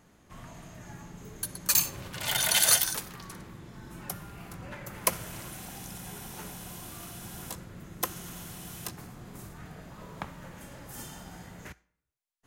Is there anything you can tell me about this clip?
Recording of a self-serve soda fountain. Begins with ice falling into a cup followed by the drink filling up from a carbonated nozzle. Recorded in the East Village Commons dining hall at the University of Georgia using a Roland R-09.
carbonation, soda, ice-machine, ice, drink, soda-fountain